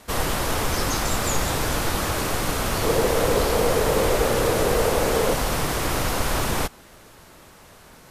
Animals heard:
Wilson's Warbler